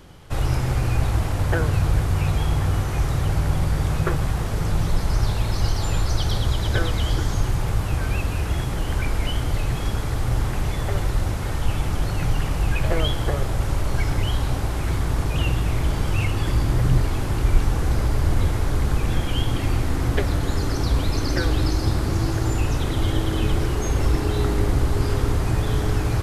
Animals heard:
Common Yellowthroat, Gray Catbird, Song Sparrow